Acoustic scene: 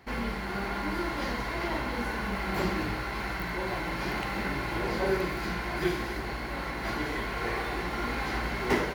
cafe